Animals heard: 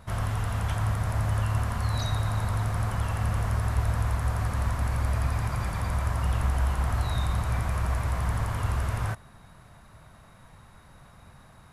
Red-winged Blackbird